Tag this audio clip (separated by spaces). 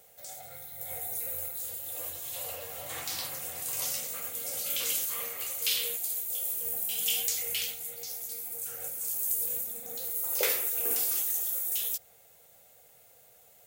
having bathroom